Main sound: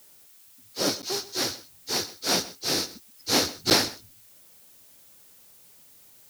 sniff